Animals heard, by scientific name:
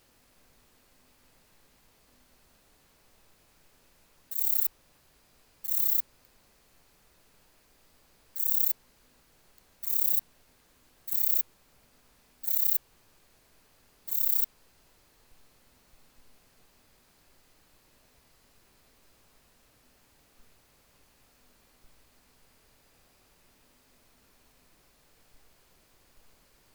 Rhacocleis germanica